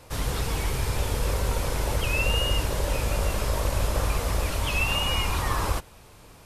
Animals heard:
Blue-naped Mousebird